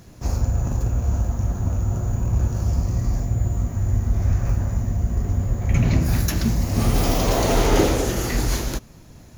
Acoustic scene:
elevator